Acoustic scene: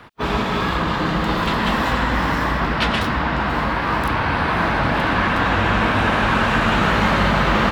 street